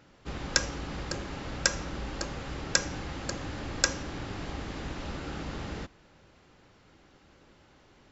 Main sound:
valve